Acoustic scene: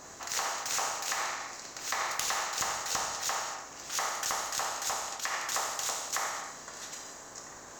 kitchen